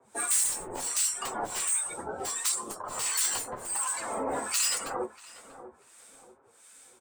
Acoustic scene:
restaurant